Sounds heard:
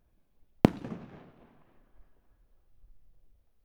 fireworks, explosion